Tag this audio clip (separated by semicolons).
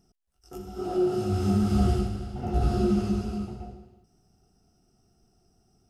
ambient; chorus; low; metal; tightrope; wire